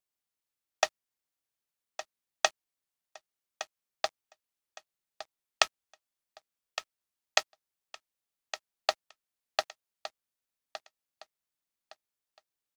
Slate board: Slate board clapping, clapping is harsh and fast. Recorded with a Zoom H6 recorder using a stereo(X/Y) microphone. The sound was post-processed in order to enhance sound (subtle compression and EQ).
Slate-board, OWI